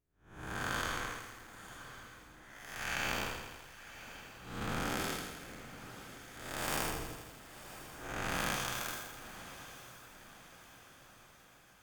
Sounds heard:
crumpling and crinkling